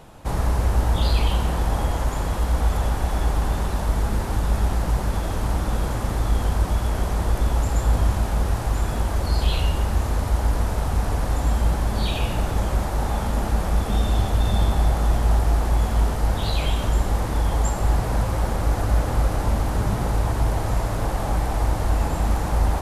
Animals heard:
Black-capped Chickadee, Blue Jay, Red-eyed Vireo